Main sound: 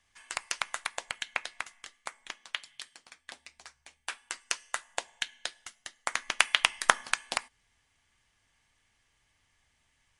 clapping